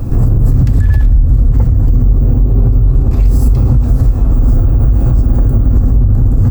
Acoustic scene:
car